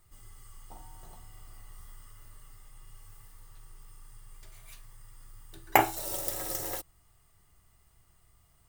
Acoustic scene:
kitchen